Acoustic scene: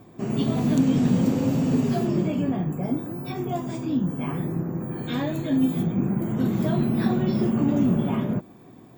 bus